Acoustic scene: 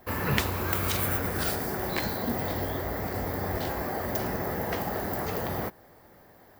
park